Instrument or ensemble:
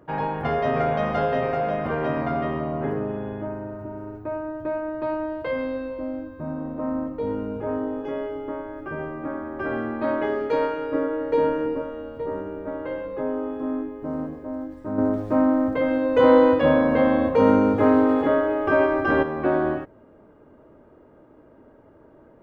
solo piano